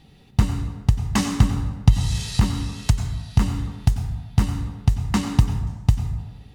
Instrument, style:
drum kit, rock